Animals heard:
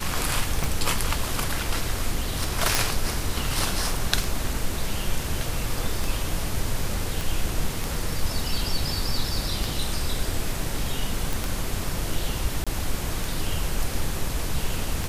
Ovenbird, Red-eyed Vireo, Yellow-rumped Warbler